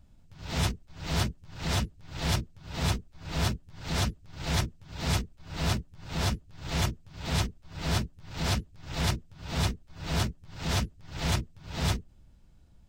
A basic beat made using Mixcraft 9.
loop, digital, percussion